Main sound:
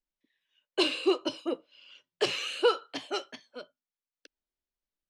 cough